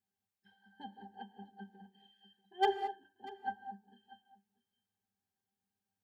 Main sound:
laughter